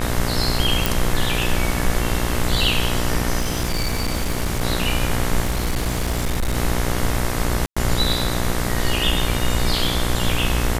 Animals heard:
Black-throated Green Warbler, Blue-headed Vireo, Eastern Wood pewee, Hermit Thrush